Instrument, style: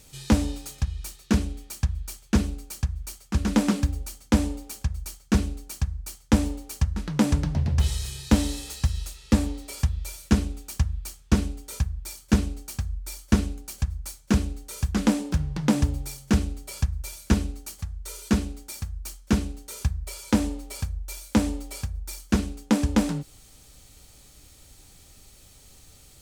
drum kit, dance